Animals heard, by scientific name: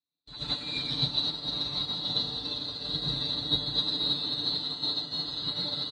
Cyclochila australasiae